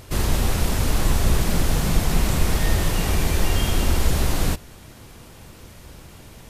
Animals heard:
Hermit Thrush